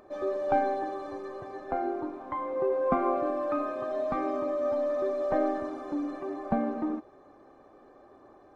Synth based melody loop with plucked and bell sounds to be cut-up and arranged as required
bell, instrumental, loop, melancholic, melody, music, pluck, Song, synth, theme